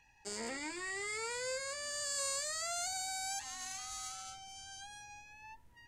A door with creaky hinges being opened slowly.